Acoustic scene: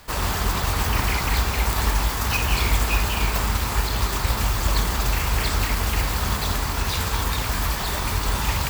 park